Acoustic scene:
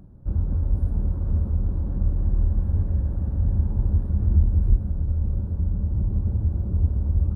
car